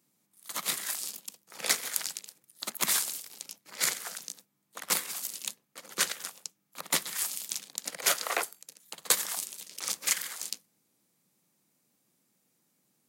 Footsteps Walking On Gravel Stones Slow Pace
Loose, Snow, Outdoors, Concrete, Gravel, Sneakers, Path, Trainers, slow-speed, Sand, Running, Clothing, Rock, Footsteps, Road, Stone, Pavement, Man, Asphalt, Beach, Shoes, Boots, slow-pace, Trousers, Fast, Stones